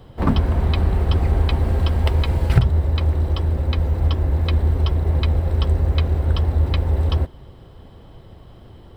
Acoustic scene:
car